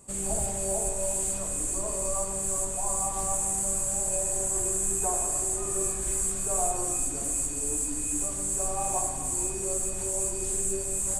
Recorded at Gakwonsa Temple, a Buddhist Temple in Cheonan, South Korea. The recording was made standing outside as monks chanted in the temple. The sound of cicadas can also be heard.